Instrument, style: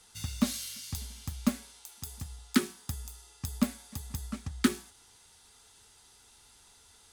drum kit, blues